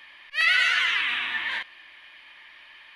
A soul wrecking high pitched voice sound effect useful for visages, such as banshees and ghosts, or dinosaurs to make your game truly terrifying. This sound is useful if you want to make your audience unable to sleep for several days.
arcade, banchee, Dinosaur, fantasy, game, gamedev, gamedeveloping, games, gaming, ghost, high-pitch, indiedev, indiegamedev, monster, RPG, scream, screech, sfx, Speak, Talk, videogame, videogames, vocal, voice, Voices, witch